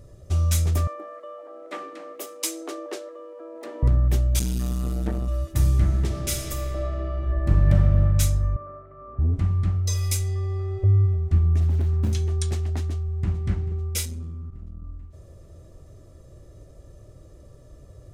A loop culled from an unfinished song, recorded in early 2011.